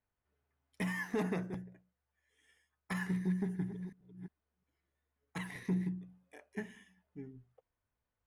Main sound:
laughter